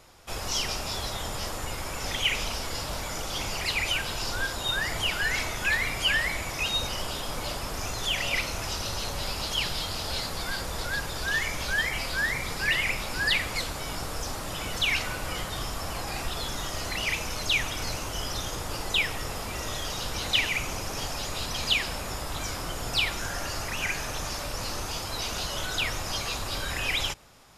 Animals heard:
Black-backed Puffback